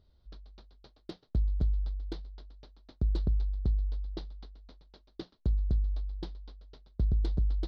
This is a sample rhythm from my collab piece with Snapper 4298.
It was created using a Buzz machine that emulates the 808 classic drum machine.
117 BPM.